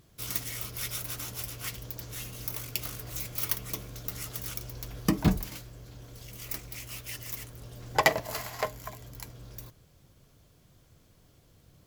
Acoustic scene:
kitchen